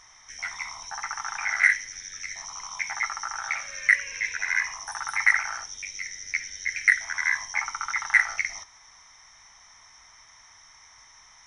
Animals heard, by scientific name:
Phyllomedusa sauvagii, Physalaemus albonotatus, Pithecopus azureus